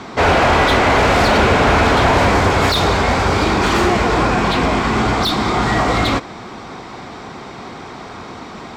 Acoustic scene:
residential area